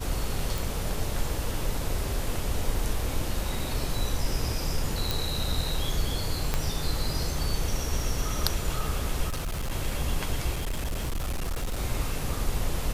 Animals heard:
American Crow, Black-throated Green Warbler, White-breasted Nuthatch, Winter Wren